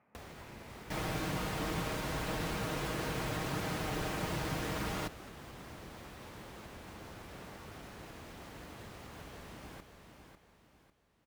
test in tuczno310710
31.07.2010: about 23.30. open-air festival in Tuczno (is a town in Walcz County, West Pomeranian Voivodeship in northwestern Poland) organised by MISIETUPODOBA (artistic association from Poznan).the test before some open-air concert.